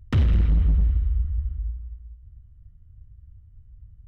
Climactic Boom
Created from some mash up and distortion of a bass drum sound. Good for climactic scenes in movies or songs.